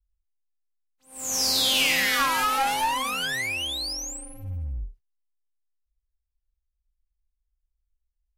Time-Machine Down:Long
Edited, Free, Mastered